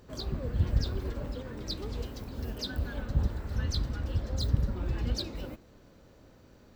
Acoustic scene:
park